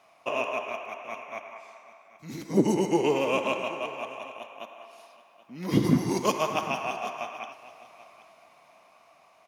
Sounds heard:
laughter, human voice